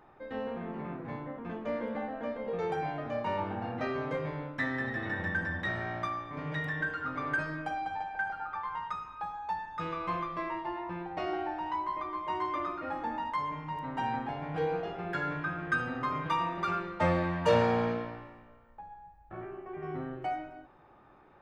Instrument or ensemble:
solo piano